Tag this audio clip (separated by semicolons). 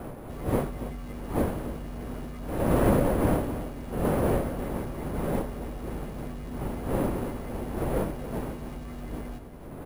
suspenseful; Movie; Film; Spooky; Ambience; Dark; Drone; Free; Ambiance; Horror; Atmosphere; Cinematic; Ambient